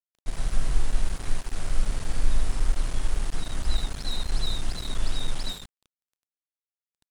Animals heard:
American Pipit, White-crowned Sparrow